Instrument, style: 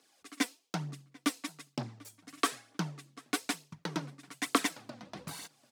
drum kit, rock